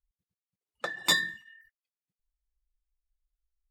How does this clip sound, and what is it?
Sound of shoping in litle store. ( crackles....)